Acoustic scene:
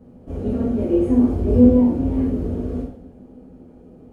subway